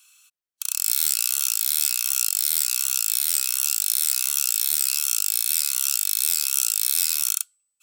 Angel Fly Fish Reel Medium Wind 1
Hardy Angel Fly Fishing Reel winding in line medium speed
clicking, fishing, fly